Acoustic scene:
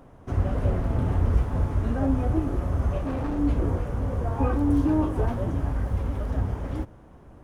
subway